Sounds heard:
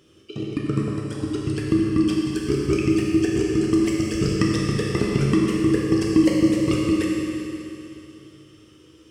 gurgling, water